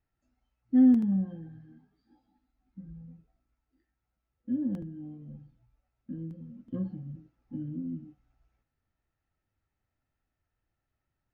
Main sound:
sigh